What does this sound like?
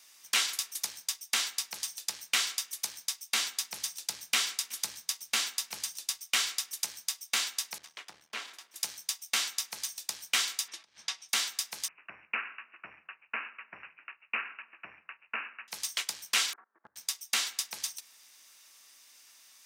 breakbeat with fills. Drum loop created by me, Number at end indicates tempo